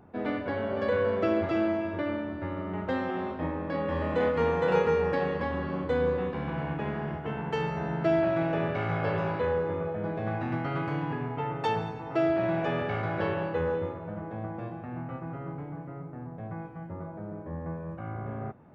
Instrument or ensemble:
solo piano